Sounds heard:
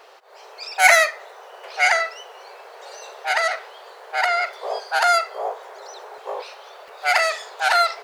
bird vocalization and bird call and bird song, bird, wild animals, animal